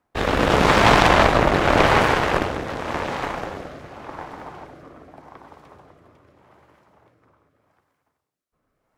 auto car passby slow on snow crunchy